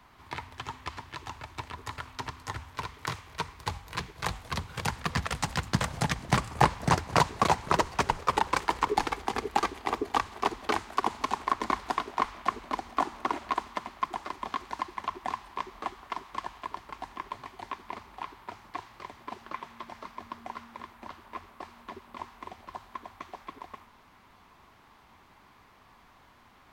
Hevoset ohi, kaviot / Two horses passing by at a trot on asphalt, hooves clattering
Kaksi hevosta ravaa ohi asfaltilla, kavioiden kopsetta.
Paikka/Place: Suomi / Finland / Kitee, Sarvisaari
Aika/Date: 12.07.1982
Hooves, Steps, Horses, Suomi, Ravi, Trot, Hevonen, Kaviot, Askeleet, Tehosteet, Clatter, Yleisradio, Finland, Yle, Hevoset, Field-recording, Soundfx, Trotting, Kopse, Finnish-Broadcasting-Company